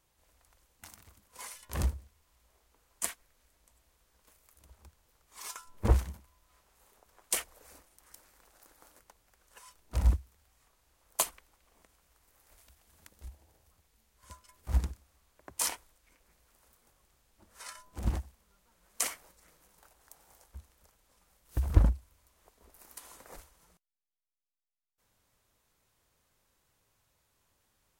Digging a Hole and Shovelling Soil/Dirt 2
Another recording of me filling a hole with soil.
Sound of spade picking up soil and then the soil falling to the bottom of the hole.
dig, digging, digging-a-hole, dirt, earth, ground, hole, planting, soil, spade